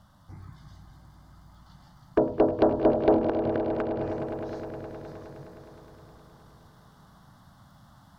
Knocking on Window
Sound of someone knocking on a house window. I needed this sound for an audio drama I was working on. Recorded with an Hp laptop.
sound, window